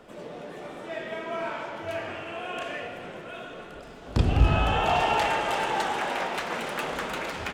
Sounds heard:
applause, cheering, human group actions